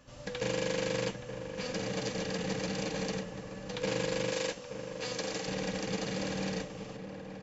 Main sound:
slide rail